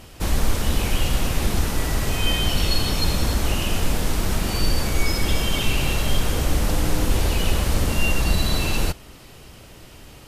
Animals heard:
Hermit Thrush, Red-eyed Vireo